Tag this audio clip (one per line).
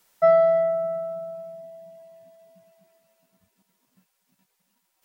single-notes
nylon-guitar
guitar
acoustic